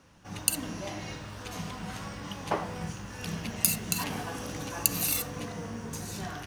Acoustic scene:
restaurant